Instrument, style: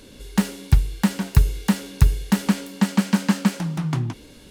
drum kit, rock